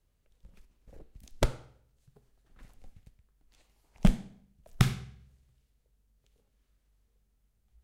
sound of a large book being closed. recorded with Rode NT4 mic->Fel preamplifier->IRiver IHP120 (line-in)/ sonido pgrave producido cerrando bruscamente un libro